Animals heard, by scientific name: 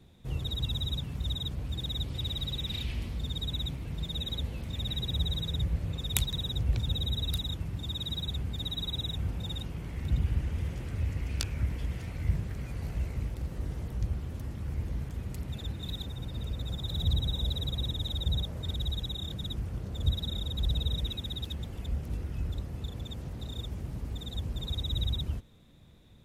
Teleogryllus commodus